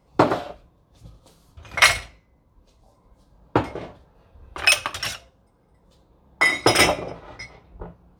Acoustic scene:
kitchen